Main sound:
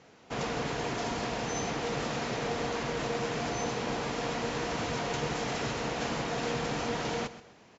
fan